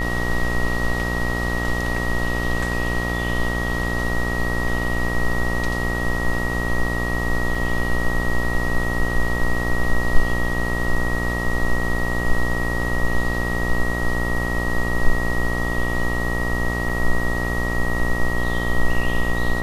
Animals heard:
Scarlet Tanager